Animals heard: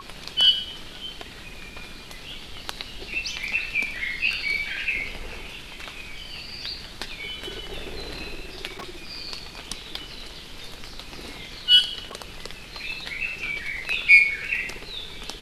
Iiwi, Red-billed Leiothrix